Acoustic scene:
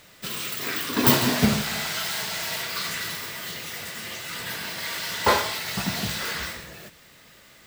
restroom